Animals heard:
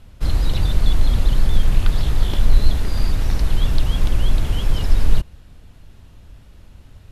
Eurasian Skylark